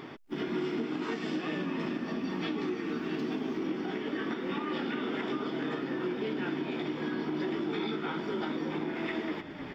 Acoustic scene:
park